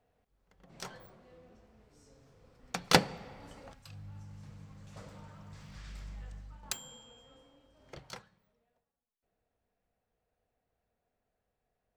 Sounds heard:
microwave oven, bell, domestic sounds and home sounds